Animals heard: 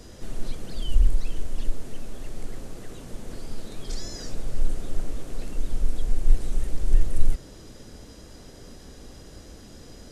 Hawaii Amakihi